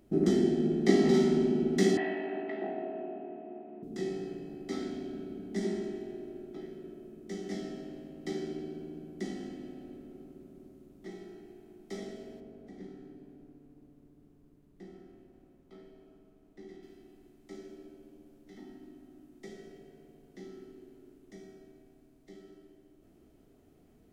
Spring Drum (2)
spring striking metal
drumhead, spring, spring-drum